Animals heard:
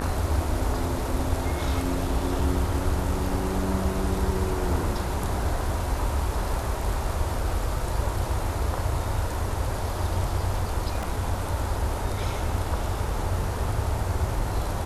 Common Grackle